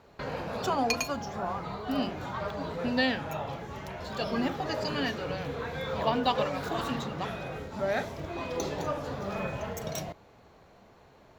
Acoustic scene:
restaurant